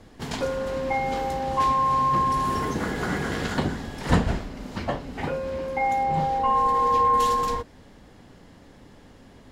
Skytrain Acceleration FS
An electric transit train with a linear induction motor accelerating out of a station. Recorded from inside the train.
acceleration, electric, motor, transit-train